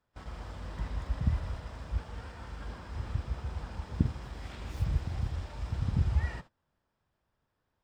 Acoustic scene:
residential area